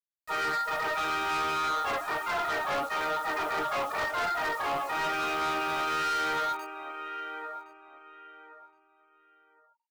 Trumpet Fanfare
A fanfare for a royal entrance in medieval times.
Created using this sound:
medieval, trumpet, announce, arrival, brass, fanfare, royal